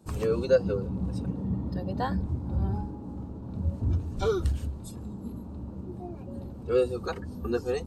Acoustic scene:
car